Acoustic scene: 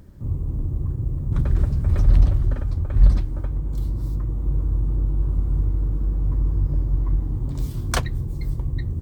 car